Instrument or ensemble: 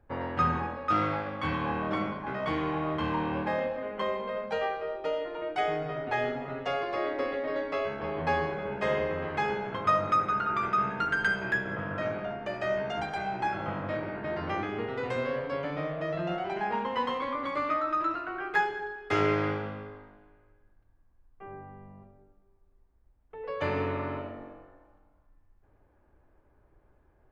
solo piano